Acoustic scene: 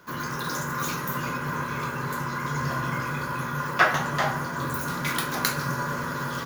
restroom